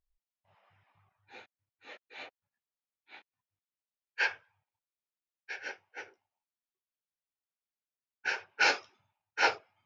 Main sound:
sniff